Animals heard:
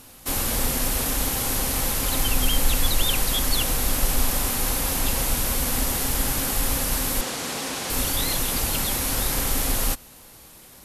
Hawaii Amakihi, House Finch